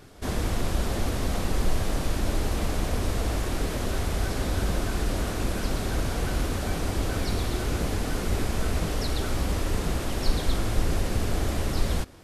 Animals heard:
American Crow, American Goldfinch